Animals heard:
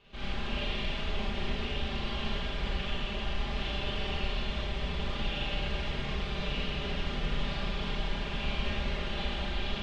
Red-eyed Vireo